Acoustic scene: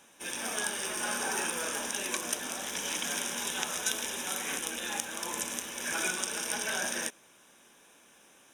restaurant